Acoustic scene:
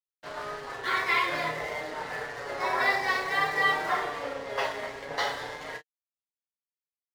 cafe